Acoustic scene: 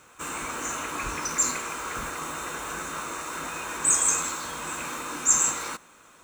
park